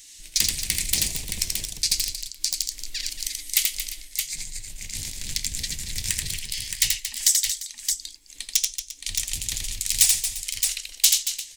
Me cutting through a plastic ID card with a piece of the same card. Sounds pretty cool.
grind, plastic, serrated